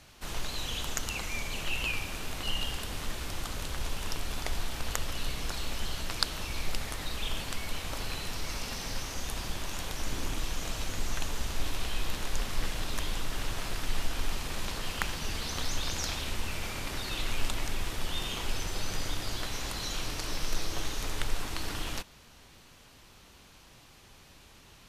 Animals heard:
American Robin, Black-and-white Warbler, Black-throated Blue Warbler, Chestnut-sided Warbler, Ovenbird, Red-eyed Vireo